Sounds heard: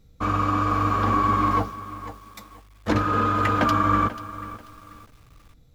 coffee machine